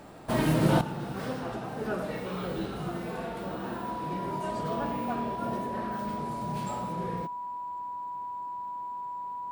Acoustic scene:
crowded indoor